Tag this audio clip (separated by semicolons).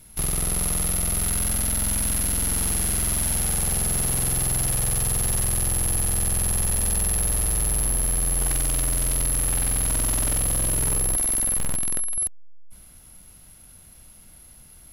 glitch; loud; RAWdata